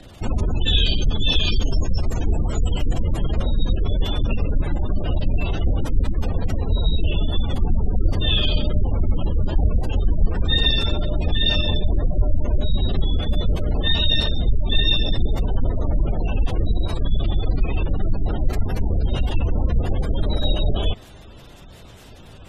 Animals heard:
Black-and-white Warbler, Black-capped Chickadee, Blue Jay, Blue-headed Vireo